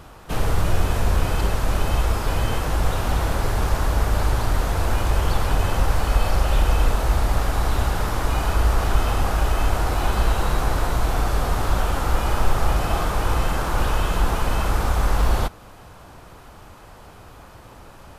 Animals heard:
Red-breasted Nuthatch, Red-eyed Vireo